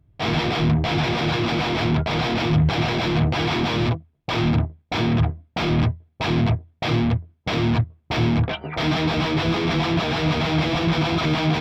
Electric guitar, high gain, heavy chugging type of riffs and some random riffing
thrash, rock, chug, heavy, palm, electric, overdrive, guitar, distortion, metal